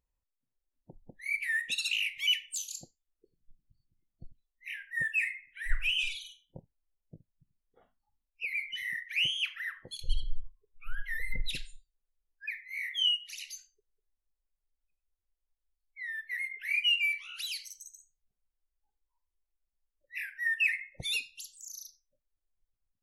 An other blackbird singing in my garden. Fieldrecording with Zoom H5 post prosessed with Audacity. Enjoy!